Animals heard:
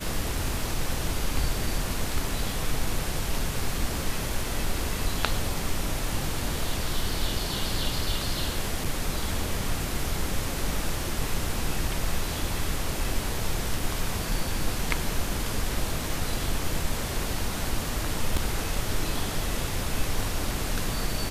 Black-throated Green Warbler, Ovenbird, Yellow-bellied Flycatcher